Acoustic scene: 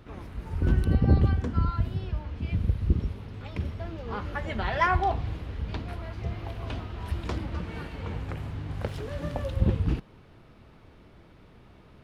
residential area